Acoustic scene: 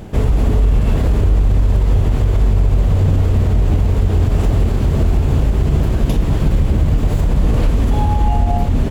bus